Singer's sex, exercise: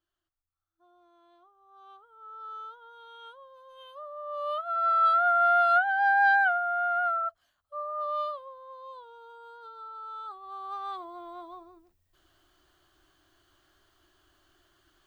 female, scales